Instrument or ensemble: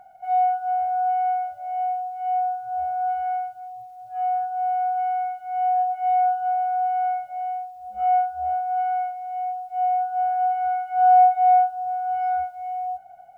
wine glasses